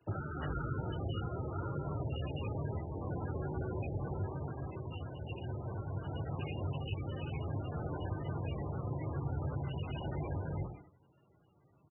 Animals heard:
American Crow, Chestnut-sided Warbler, Eastern Chipmunk, Indigo Bunting, Ovenbird, Red-eyed Vireo